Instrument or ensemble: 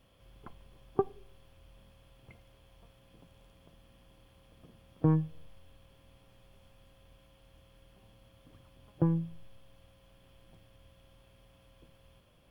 electric guitar